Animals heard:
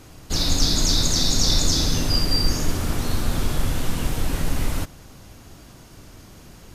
Black-throated Green Warbler, Eastern Wood pewee, Ovenbird